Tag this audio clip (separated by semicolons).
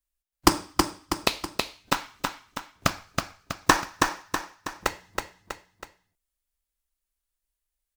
loud; percussion